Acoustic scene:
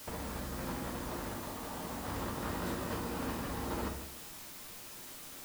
residential area